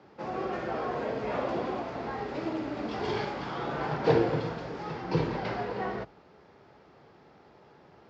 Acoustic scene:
cafe